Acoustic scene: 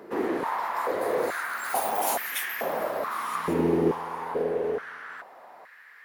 street